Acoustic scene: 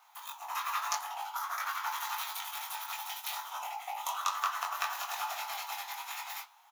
restroom